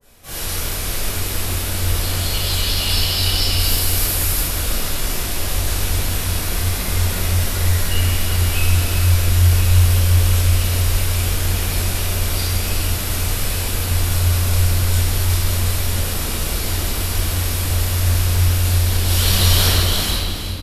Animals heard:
Hawaii Amakihi, Red-billed Leiothrix